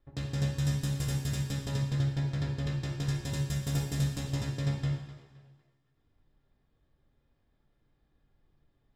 27 ca dnb layers
These are 175 bpm synth layers background music could be brought forward in your mix and used as a synth lead could be used with drum and bass.
sample, fx, samples, background, multi, layers, lead, layer, synth, bass, drum